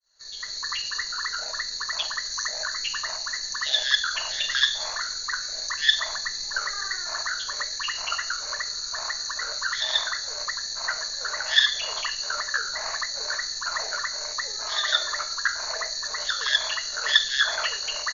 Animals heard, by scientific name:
Dendropsophus minutus, Dendropsophus nanus, Leptodactylus podicipinus, Physalaemus albonotatus, Physalaemus cuvieri, Scinax fuscovarius